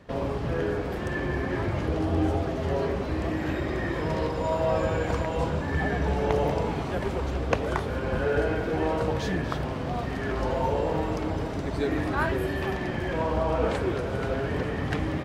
mass athens
Mono recording of ambiance on the Monastiraki square in Athens, Greece. You can hear the sound of a mass going on in the nearby church. Recorded with DPA-4017 -> Sonosax SX-R4.